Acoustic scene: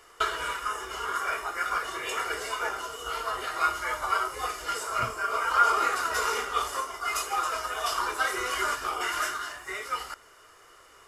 crowded indoor